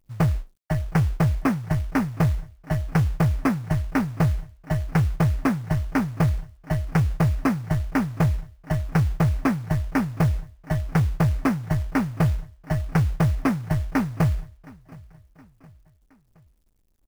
8 bit game loop 007 only drums long 120 bpm
120, 8, 8-bit, 8bit, 8bitmusic, 8-bits, bass, beat, bit, bpm, drum, electro, electronic, free, game, gameboy, gameloop, gamemusic, josepres, loop, loops, mario, music, nintendo, sega, synth